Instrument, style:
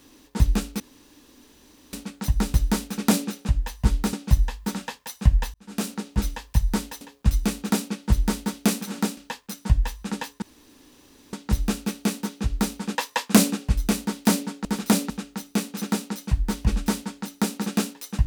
drum kit, latin